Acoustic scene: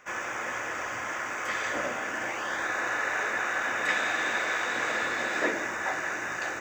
subway